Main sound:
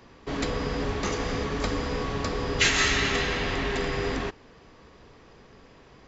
slide rail